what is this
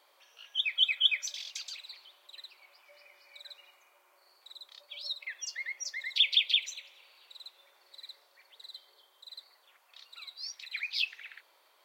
At 04 am with mkh20 on parabola and 2xmkh60 ortf, rana perezi, luscinia megarhincos and crickets.